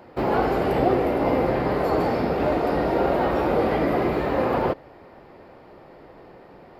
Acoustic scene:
crowded indoor